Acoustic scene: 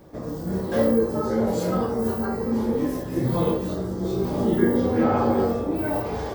crowded indoor